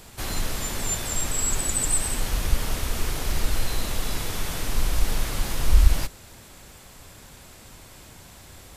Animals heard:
Golden-crowned Kinglet, Mountain Chickadee